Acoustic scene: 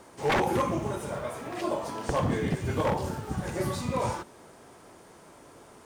crowded indoor